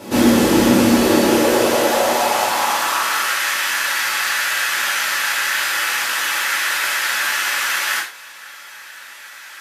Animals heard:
Black-throated Green Warbler